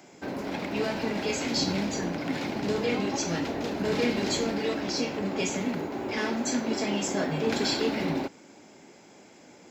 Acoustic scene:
bus